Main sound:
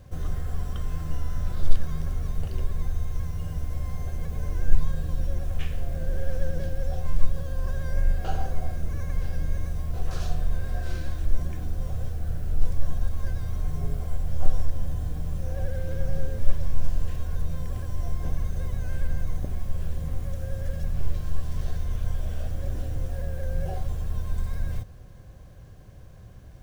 mosquito